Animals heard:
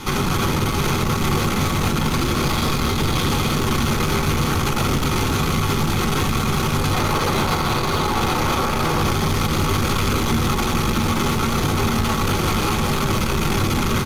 Ovenbird